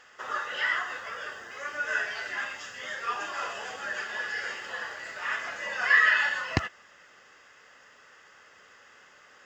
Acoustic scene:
crowded indoor